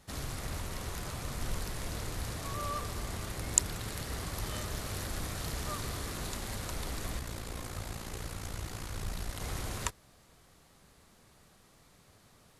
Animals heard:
Canada Goose